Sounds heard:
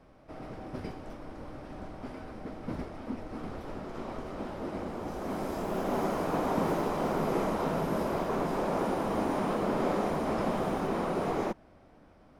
subway and metro and underground, rail transport, vehicle